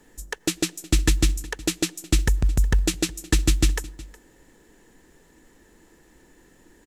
100bpm 2 measures 3
A 100 BPM, 2 measure electronic drum beat done with the Native Instruments Battery plugin
100BPM, drumbeat